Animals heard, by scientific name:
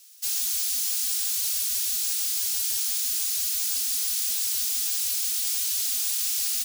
Chorthippus biguttulus